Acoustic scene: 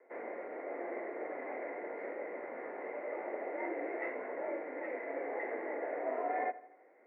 crowded indoor